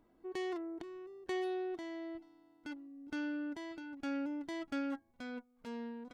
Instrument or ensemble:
acoustic guitar